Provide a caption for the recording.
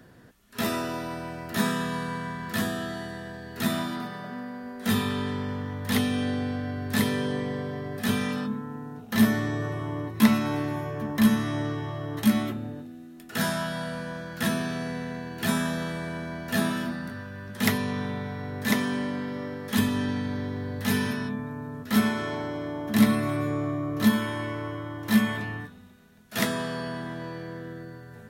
Three chords of a guitar played repetedly